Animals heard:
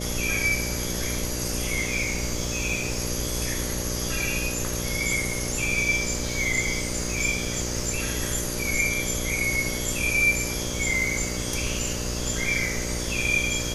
Amazonian Grosbeak, Amazonian Motmot, Hauxwell's Thrush